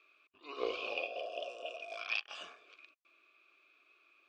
Burp Monster Zombie groan moan
Okay to be fair, it is a burp, but when you cut off the ending when i take a breath it will be easily usable for a zombie sfx.
I had a lot of fun while recording it. Haha~
moaning, groan, Burp, monster, moan, undead